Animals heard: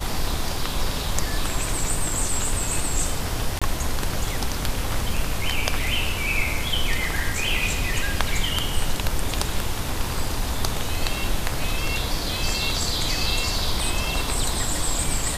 Black-and-white Warbler, Eastern Wood pewee, Ovenbird, Red-breasted Nuthatch, Rose-breasted Grosbeak